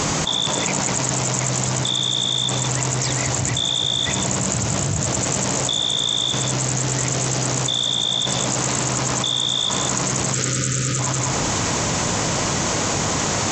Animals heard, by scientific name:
Oecanthus pellucens